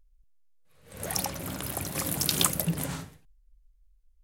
paisaje sonoro fuente de agua
Sónido de la fuente de agua, en la facultad Arquitectura, Arte, Ingeniería y Diseño (Edificio C) UEM, Villaviciosa de Odón.